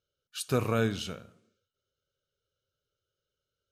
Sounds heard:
human voice